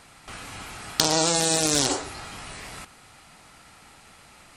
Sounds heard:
fart